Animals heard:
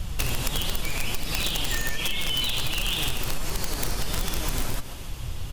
Black-capped Chickadee, Hermit Thrush, Red-eyed Vireo, Scarlet Tanager